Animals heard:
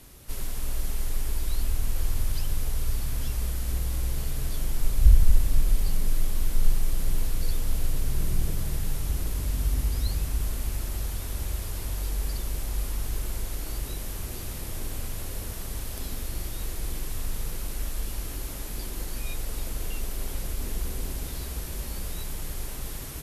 Hawaii Amakihi